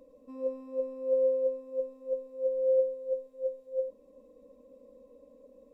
C4 This is a multisample of a wobbly sweeping patch i made with my SY35 a few years back. Interesting rhythmic textures are created when several notes are held together
pad, sweep, synth, texture, warm